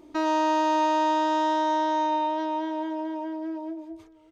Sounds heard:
wind instrument and woodwind instrument, musical instrument, music